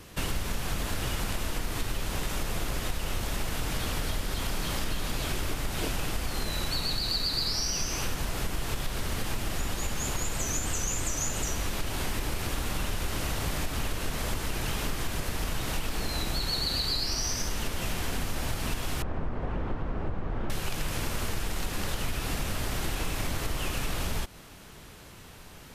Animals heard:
Black-and-white Warbler, Black-throated Blue Warbler, Ovenbird, Red-eyed Vireo